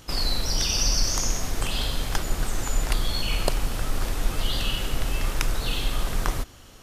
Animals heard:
Black-throated Blue Warbler, Blackburnian Warbler, Red-breasted Nuthatch, Red-eyed Vireo